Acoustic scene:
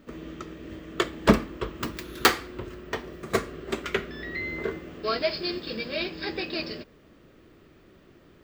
kitchen